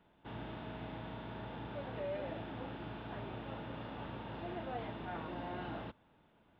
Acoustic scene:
subway